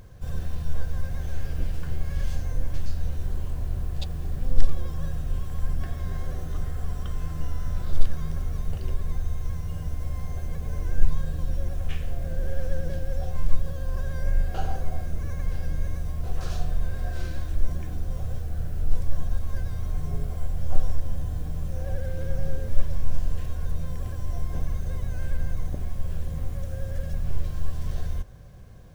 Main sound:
mosquito